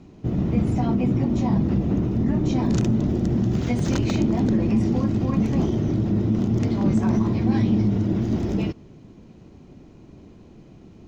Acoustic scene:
subway